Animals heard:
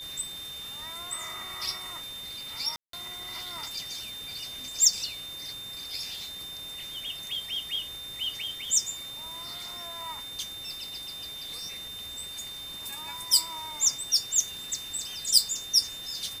African Paradise-Flycatcher, Red-headed Weaver